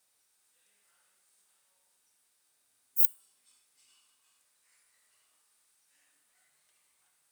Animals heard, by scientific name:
Poecilimon affinis